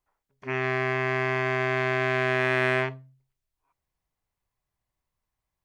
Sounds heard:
wind instrument and woodwind instrument, musical instrument, music